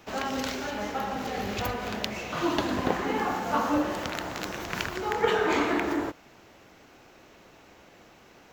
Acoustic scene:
crowded indoor